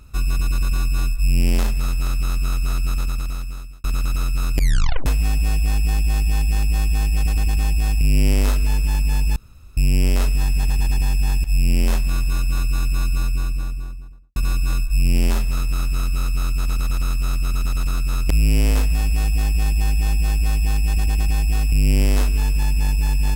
dubstep wobble md 140bpm
A nice little wobble. Have fun with it!
crushed, wobble, pass, 140, LFO, bit, dubstep, bpm, filter, low, bass, dark